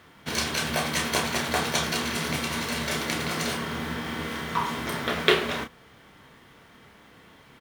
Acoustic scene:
restroom